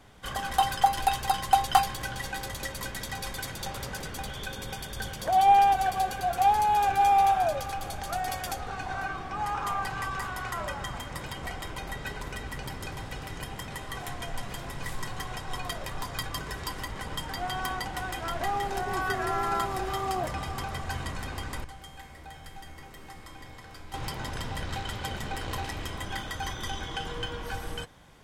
Panelaço Fora Bolsonaro no centro de Belo Horizonte 28/03/20
Against Bolsonaro, people bang pans and scream at the windows of their apartments at night in downtown Belo Horizonte.
12th Day of protests in face of the crisis triggered by the Brazilian president after his actions while COVID-19 spreads across the country.
Recorded on a Zoom H5 Recorder.
corona, fora-bolsonaro, pans